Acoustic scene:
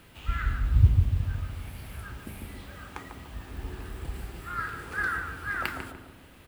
park